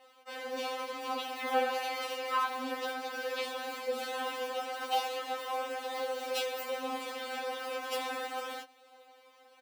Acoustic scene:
subway station